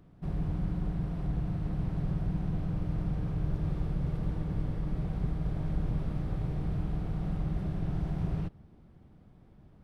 Car on Highway Inside Fiat Punto
Inside a Fiat Punto on a German highway / autobahn;
driving at about 130 km/h;
indicator lights from time to time;
(stereo, recorded with Marantz PMD620 Field Recorder)
inside, motorway, interior, car, autobahn, driving, highway